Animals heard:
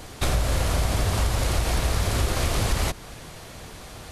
Red-winged Blackbird